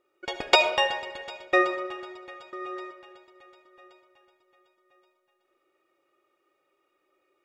I made these sounds in the freeware midi composing studio nanostudio you should try nanostudio and i used ocenaudio for additional editing also freeware
sound, event, sfx, intros, startup, bootup, desktop, intro, effect, application, clicks, bleep, game, blip, click